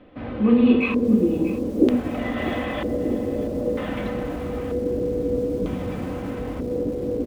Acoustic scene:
elevator